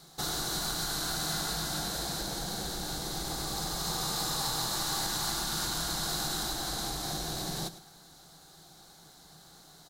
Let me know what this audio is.
Inertia, Woods, Crows.
Crows, Inertia, Woods